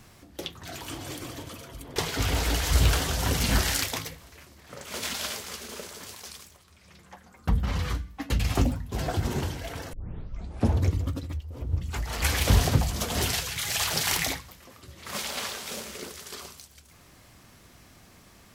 Scooping Water with Plastic Watering Can
Scooping rain water using a plastic watering can from within a water butt.
Recorded with a Zoom H2. Edited with Audacity.
butt, container, liquid, plastic, scoop, scooping, water, water-butt, watering-can